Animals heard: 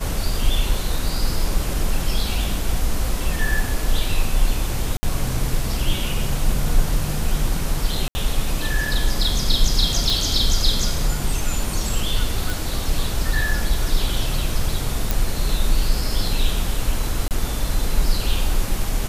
Black-capped Chickadee, Black-throated Blue Warbler, Blackburnian Warbler, Blue Jay, Ovenbird, Red-eyed Vireo